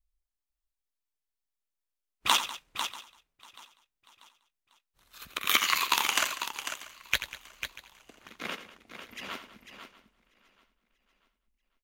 Eat an apple
Eating an apple. Really clean sounds.